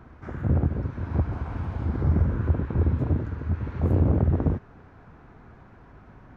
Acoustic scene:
street